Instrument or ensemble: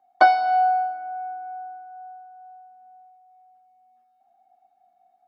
dan tranh